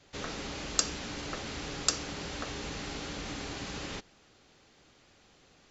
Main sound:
valve